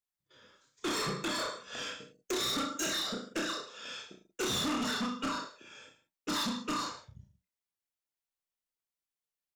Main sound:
cough